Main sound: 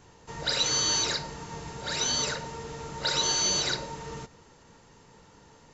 slide rail